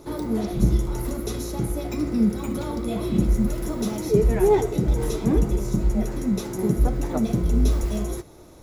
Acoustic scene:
restaurant